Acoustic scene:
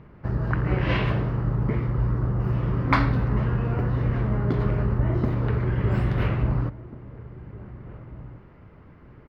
crowded indoor